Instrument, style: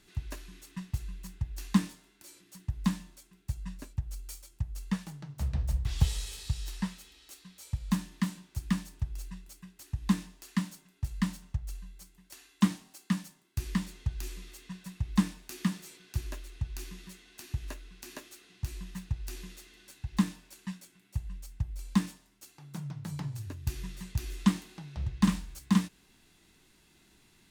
drum kit, funk